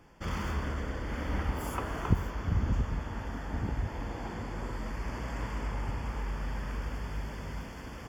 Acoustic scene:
street